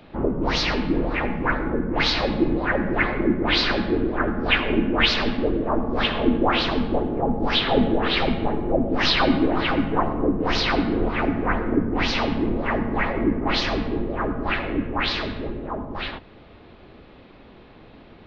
Noise Cache 5
Another weird sound made by "wah wah-ing" and echoing Audacity's noise choices.
noise, psychic, space, weird